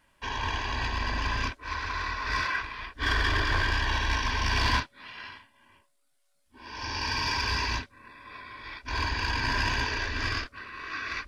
Zombie groans
Recorded my voice with ATR2100 Microphone, lowered pitch and applied slight chorus effect in FL Studio.
growl, solo, moaning, moan, beast, single, snarl, angry, undead, dead-season, monster, male, zombie